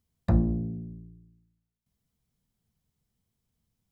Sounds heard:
bowed string instrument, musical instrument, music